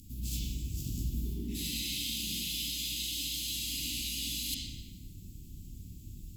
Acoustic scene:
kitchen